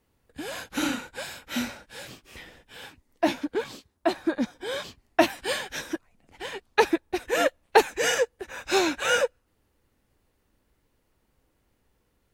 woman run and breath
breathe, female, human, run, breathing, breath, heavy, pant, panting, running, woman